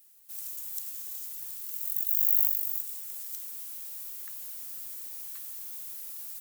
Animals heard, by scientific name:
Stenobothrus fischeri